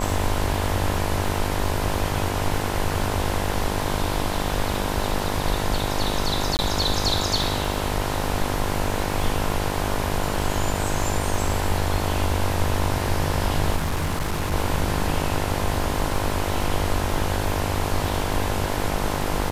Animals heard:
Blackburnian Warbler, Ovenbird, Red-eyed Vireo